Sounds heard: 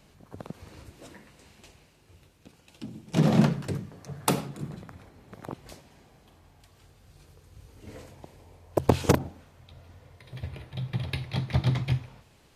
keyboard typing, window open close